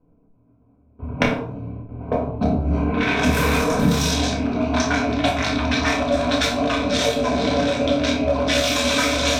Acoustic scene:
restroom